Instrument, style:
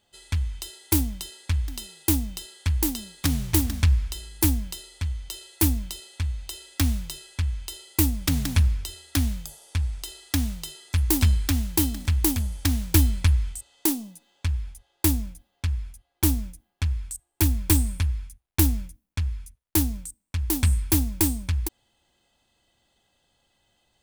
drum kit, rock